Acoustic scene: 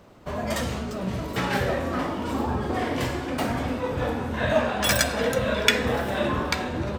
restaurant